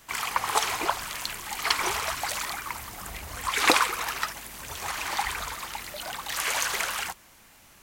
Pienet aallot rantaan, liplatus / Small waves on a sandy beach, nearby lap of waves
Pienet laineet lyövät hiekkarantaan, liplatusta. Lähiääni.
Paikka/Place: Norja / Norway / Olderdalen
Aika/Date: 10.05.1979
Field-Recording, Finland, Finnish-Broadcasting-Company, Lapping, Luonto, Nature, Ranta, Shore, Soundfx, Suomi, Tehosteet, Vesi, Water, Yle, Yleisradio